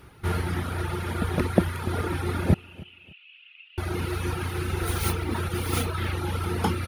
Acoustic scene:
restroom